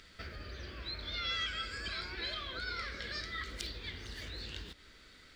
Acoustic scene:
park